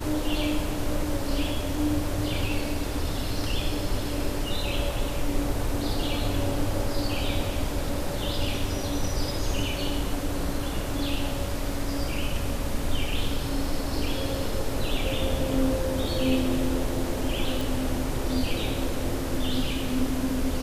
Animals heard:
Black-throated Green Warbler, Pine Warbler, Red-eyed Vireo